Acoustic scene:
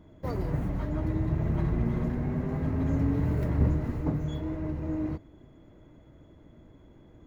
bus